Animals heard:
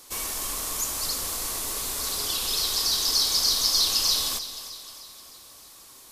Hermit Thrush, Ovenbird, Red-eyed Vireo